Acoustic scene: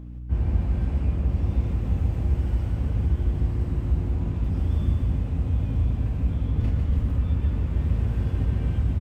bus